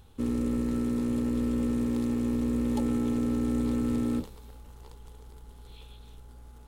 Cappucino coffee machine
Cappuccino machine froths / steams milk then pours a shot of espresso.
espresso, milk, froth, frothing, machine, Cappuccino, steam, coffee